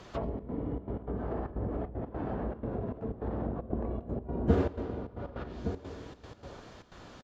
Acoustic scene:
crowded indoor